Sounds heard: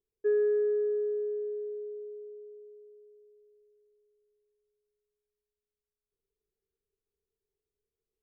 mallet percussion, percussion, musical instrument, music